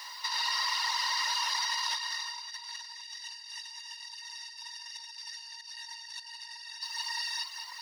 Angkor Wat Jungle cicada 3
Using a Zoom H1 near Angkor Wat I recorded some haunting cicadas in the evening